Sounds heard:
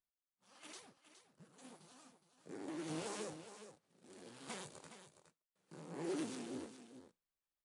zipper (clothing), domestic sounds and home sounds